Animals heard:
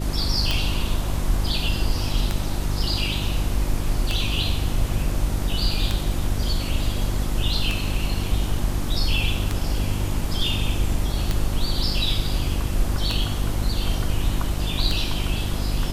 Red-eyed Vireo, Unknown Woodpecker